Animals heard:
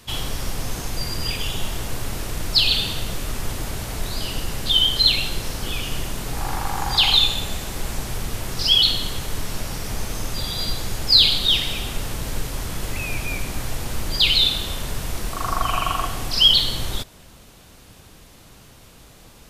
Black-throated Green Warbler, Blue-headed Vireo, Hairy Woodpecker, Red-eyed Vireo, Unknown